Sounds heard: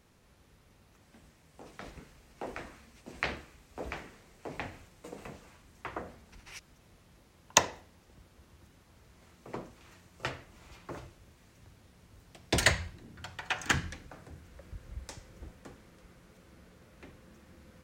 door open close, footsteps, light switch